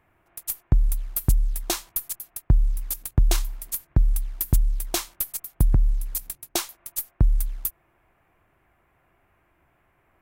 uncl-fonk
drum electro funk
funk, groove, electro, machinedrum